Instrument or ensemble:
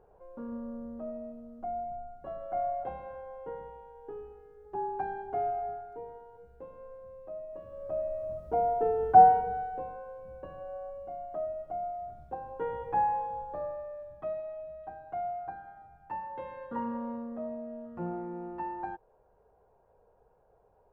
solo piano